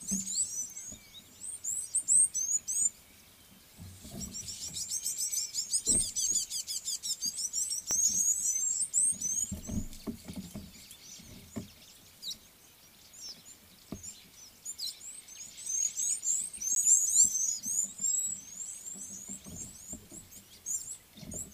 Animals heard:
Red-cheeked Cordonbleu